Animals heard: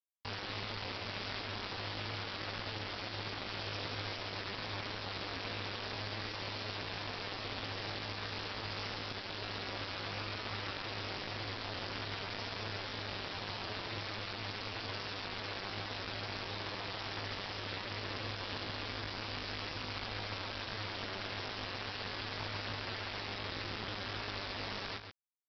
Common Grackle, Eastern Wood-Pewee